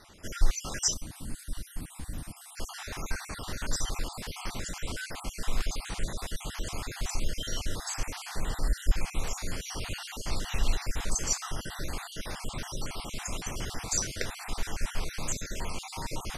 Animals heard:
Montezuma Oropendola, Rufous-capped Warbler